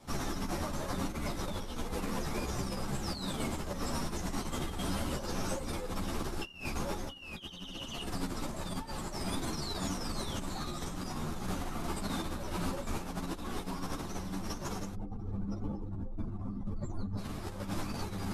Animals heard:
Golden-faced Tyrannulet, Rufous-collared Sparrow